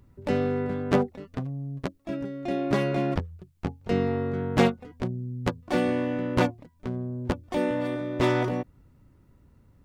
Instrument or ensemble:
acoustic guitar